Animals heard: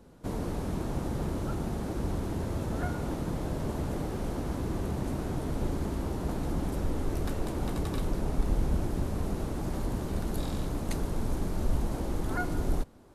Canada Goose